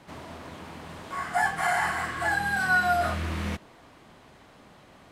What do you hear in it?
Roosters Ubud
Roosters recorded on JL Suweta in Ubud, Bali. Recorded with the internal microphones of the Zoom H4n.
H4n, bali, birds, field-recording, indonesia, roosters, urban